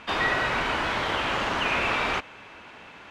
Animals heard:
American Robin, Wood Thrush